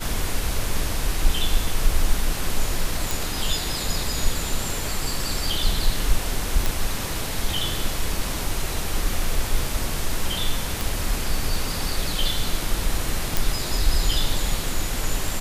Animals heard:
Western Tanager, Yellow-rumped Warbler